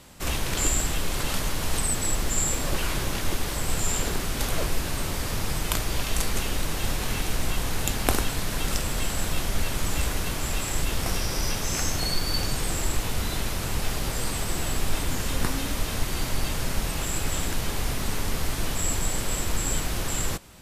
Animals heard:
Black-throated Green Warbler, Golden-crowned Kinglet, Red-breasted Nuthatch